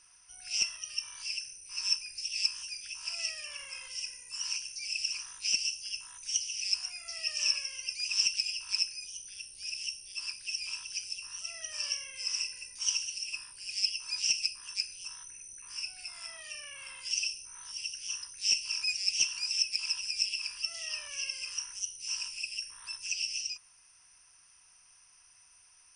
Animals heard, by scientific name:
Dendropsophus minutus, Leptodactylus podicipinus, Physalaemus albonotatus, Scinax fuscovarius